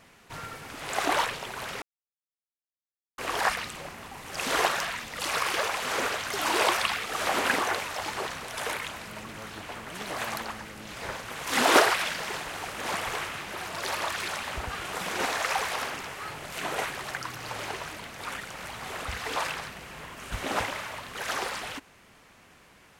Duna River Beach ZOOM0002
beach, field-recording, Humans, Nature, Ocean, Peaceful, Peoples, River, sea, shore, soundscape, Spring, vast, water, waves, Wind